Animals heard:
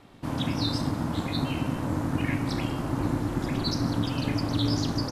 Gray Catbird, Ovenbird